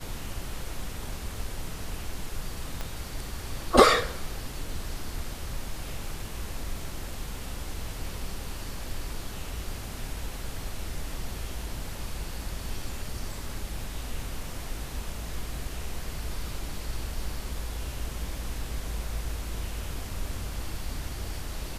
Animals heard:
Blackburnian Warbler, Dark-eyed Junco